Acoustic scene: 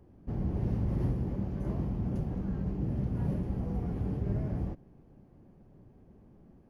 subway